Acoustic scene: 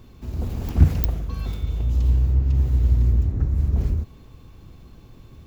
car